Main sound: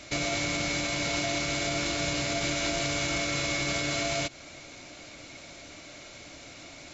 pump